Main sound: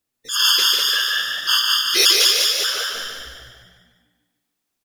sniff